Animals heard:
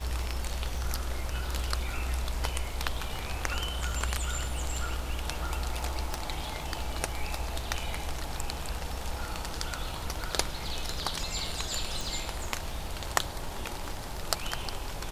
American Crow, American Robin, Black-throated Green Warbler, Blackburnian Warbler, Great Crested Flycatcher, Ovenbird, Red-eyed Vireo